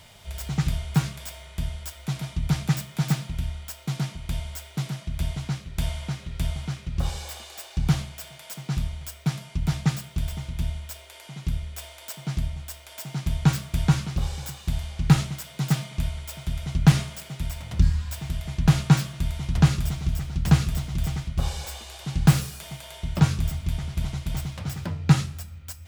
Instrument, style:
drum kit, jazz